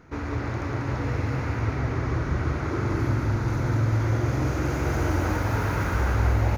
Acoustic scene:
street